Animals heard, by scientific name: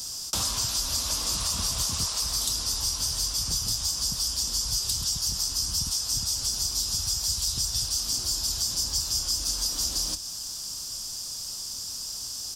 Cicada orni